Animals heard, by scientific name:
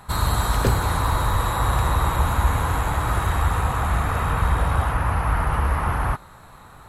Neocicada hieroglyphica